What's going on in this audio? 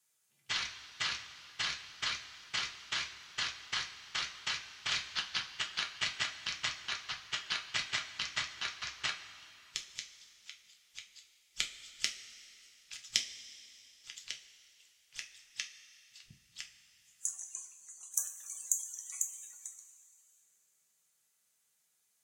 About a minute of random folly I recorded for animation some projects.